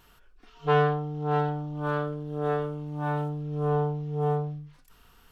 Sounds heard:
wind instrument and woodwind instrument, musical instrument, music